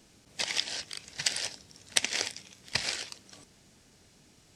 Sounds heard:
walk and footsteps